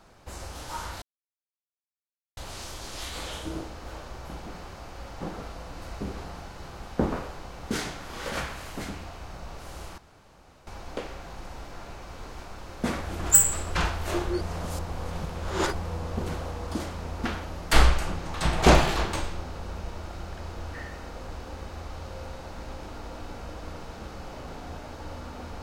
room tone campground bathroom with heavy distant highway +guy comes in, uses toilet and leaves wood stall doors open close roomy
distant, haze, tone, campground, highway, hum, room